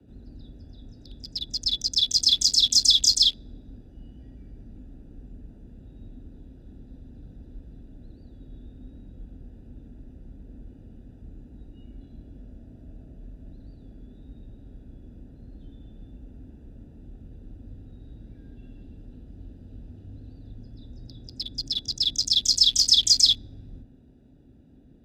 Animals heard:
Black-capped Chickadee, Eastern Wood pewee, Ovenbird, Wood Thrush